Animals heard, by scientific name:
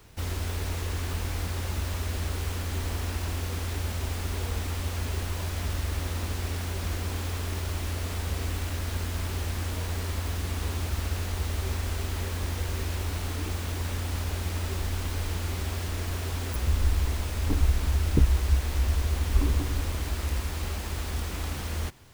Chorthippus mollis